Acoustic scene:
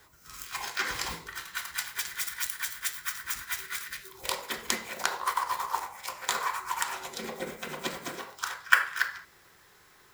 restroom